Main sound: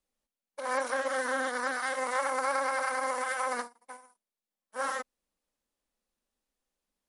insect buzz